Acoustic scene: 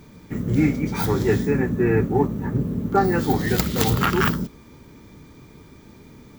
car